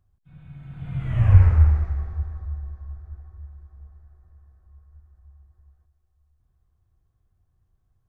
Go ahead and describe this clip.
Space ship
Remixing, space